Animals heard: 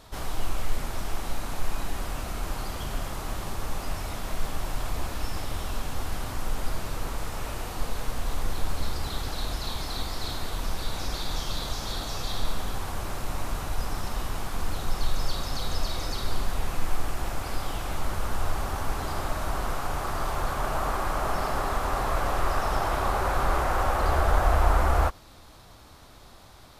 Ovenbird, Red-eyed Vireo